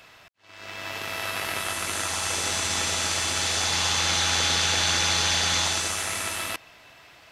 Radio Mid + HiEnd Noise
some "natural" and due to hardware used radio interferences
interferences, radio